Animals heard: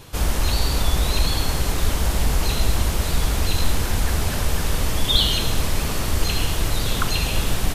American Robin, Blue-headed Vireo, Eastern Wood pewee